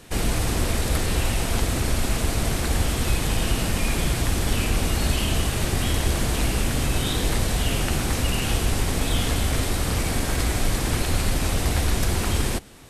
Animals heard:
Scarlet Tanager